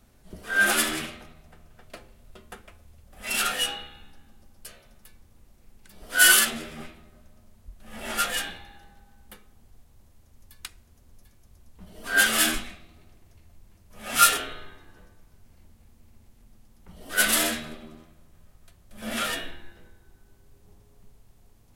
My toaster oven's door makes this screeching sound whenever it gets hot. Pretty harsh and could be good for horror sound design.
Recorded with a Zoom H4N.